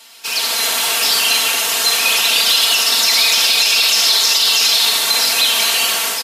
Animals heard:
Ovenbird, Red-eyed Vireo, Scarlet Tanager